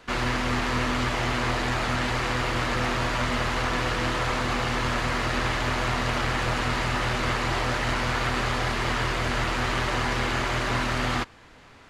A small table fan.
air, fan, machine, wind